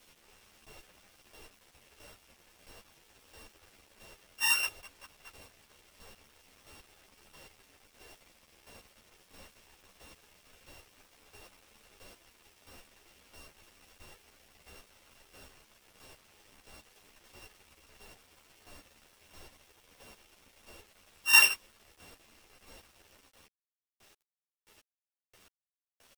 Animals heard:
American Robin, Hermit Thrush